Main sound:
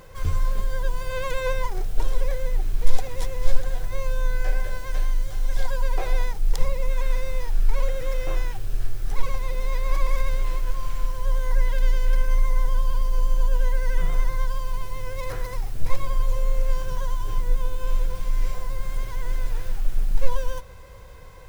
mosquito